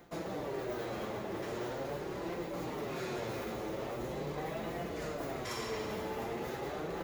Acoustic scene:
restaurant